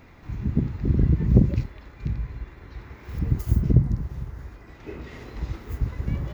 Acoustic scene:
residential area